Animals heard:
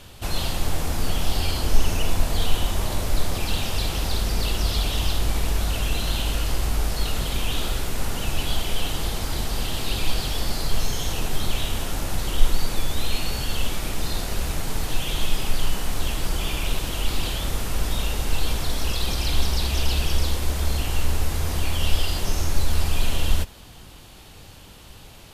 Black-throated Blue Warbler, Eastern Wood pewee, Ovenbird, Red-eyed Vireo